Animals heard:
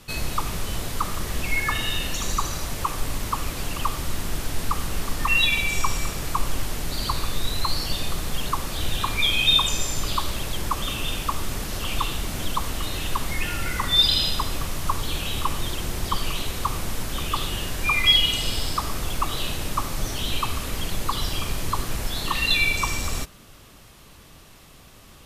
Eastern Wood pewee, Red-eyed Vireo, Unknown Mammal, Wood Thrush